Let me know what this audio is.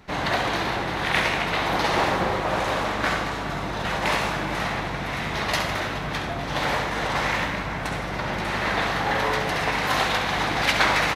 Field recording of a demolition plant in a Paris suburb. Demolition waste is beeing sorted and filled in a container. Record with a zoom h2n in X/Y stereo mode. There's a train passing by at the end; since it seemed to fit naturally in the soundscape, I chose not to remove it...